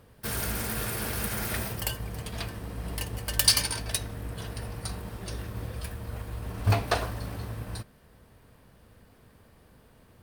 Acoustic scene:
kitchen